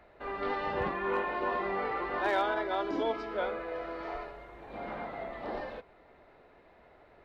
Sample of a busker playing the accordion in a Pamplona side-street in 1985. Recorded with a Sony Walkman using the in-built mics. Some background talking. Recorded onto TDK D90 cassette and stored since then in damp cellars, sheds, and long forgotten drawers. Just today transferred to digital using my fathers old Decca Legato tape player which we purchased in the early 70s to enable us to send messages to my uncle who had emigrated to Australia. Dad says the player cost over £30 then which was more than a weeks wages at the time.
I was Inter-railing around Europe at the time but the recording seems to stop in Pamplona. Six weeks later all my money and passport was stolen while in Crete and I made my way home via the British Consulate in Athens.